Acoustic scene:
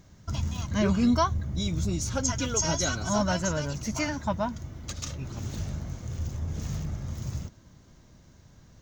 car